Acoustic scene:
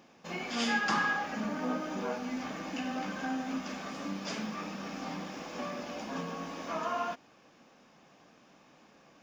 cafe